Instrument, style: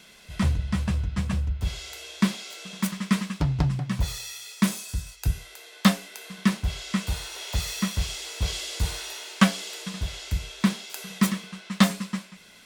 drum kit, rock